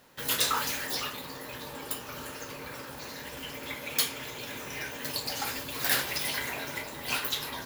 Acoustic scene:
restroom